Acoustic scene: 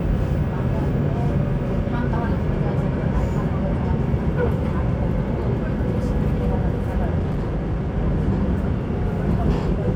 subway